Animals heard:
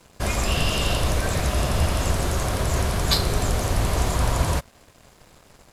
Red-winged Blackbird